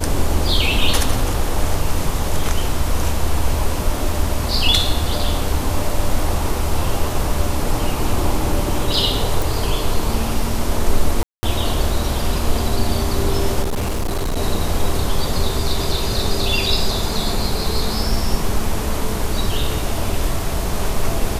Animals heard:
Black-throated Blue Warbler, Ovenbird, Red-eyed Vireo, Winter Wren